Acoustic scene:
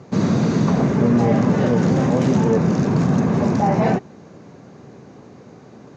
subway